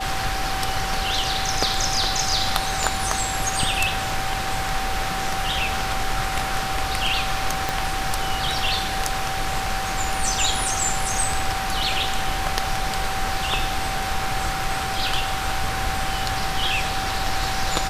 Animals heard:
Blackburnian Warbler, Ovenbird, Red-eyed Vireo, Unknown